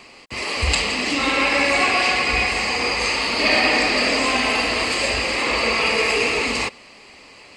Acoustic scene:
subway station